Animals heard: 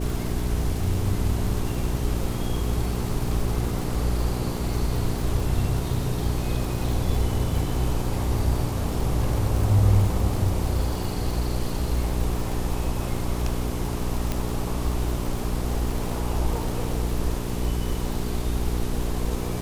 Hermit Thrush, Ovenbird, Pine Warbler